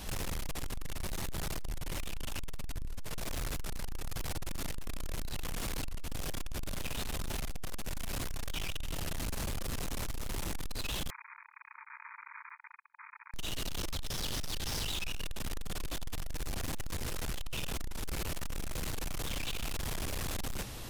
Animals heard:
Black-and-white Warbler, Eastern Wood pewee, Ovenbird, Red-eyed Vireo